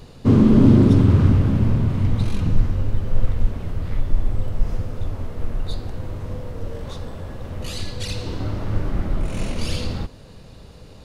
Calidoscopi19 Atrapasons Congres Esglesia San Pio
Urban Ambience Recorded at Esglesia San Pio in April 2019 using a Zoom H-1 for Calidoscopi 2019.